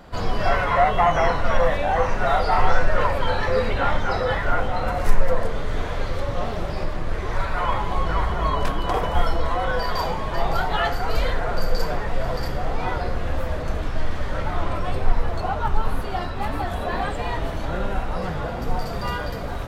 A walk in the Sunday Market with lots of people around selling all sort of stuff. Lots of People calling to sell with little traffic, parrots, coffee sellers and music changing in the background
Recorder with premium Shoeps Stereo Mic Setup into a 788 Sound Devices mixer.